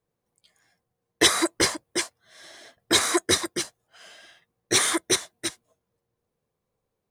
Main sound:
cough